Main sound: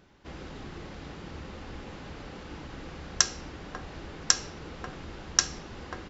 valve